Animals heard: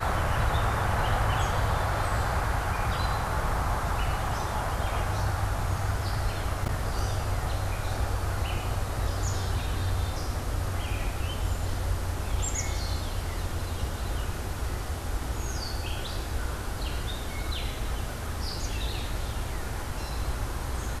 Black-capped Chickadee, Gray Catbird